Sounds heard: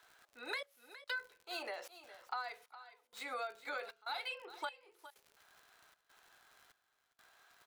yell, shout, human voice